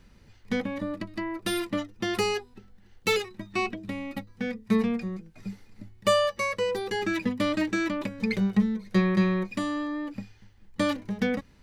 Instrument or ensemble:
acoustic guitar